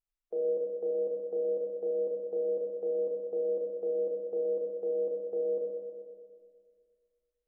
Clean phone tones
Phone sounds. Everything but the phone. Old style US dialtones and modulated ringbacks - modern dial tones and ringbacks - SIT tones - an outpulse sequence (reminds me of the one from Pink Floyd the Wall) - off the hook warning sound - UK style ringback - engaged line tones - all created on SoundForge 8's Frequency Modulator ... oh yeah and they're squeaky clean... no static or grounding hums.